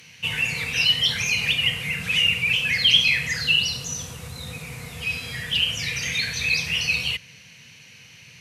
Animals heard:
Iiwi, Red-billed Leiothrix